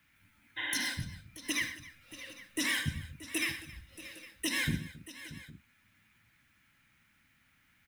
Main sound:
cough